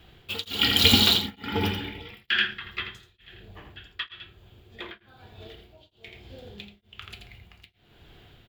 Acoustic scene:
restroom